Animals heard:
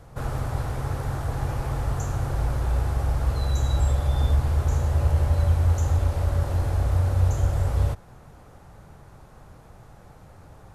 Black-capped Chickadee, Northern Cardinal